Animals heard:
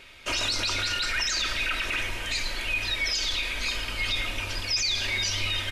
Hawaii Amakihi, Hawaii Creeper, Japanese Bush Warbler, Omao, Red-billed Leiothrix, Warbling White-eye